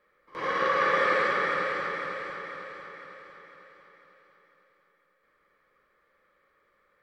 Monster Sigh in Cave
A monster breathing in a cave. Recorded and edited with Audacity.